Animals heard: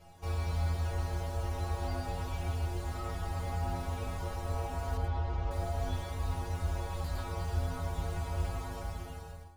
Swamp Sparrow